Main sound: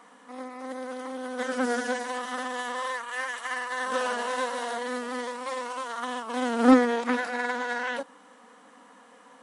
insect buzz